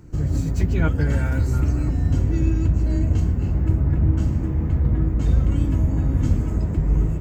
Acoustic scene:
car